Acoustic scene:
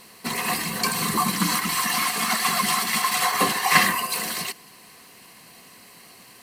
kitchen